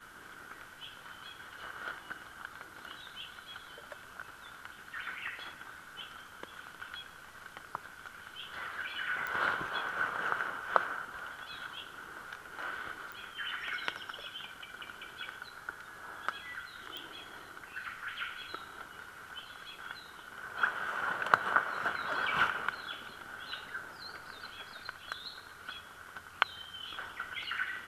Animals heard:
Apapane, Omao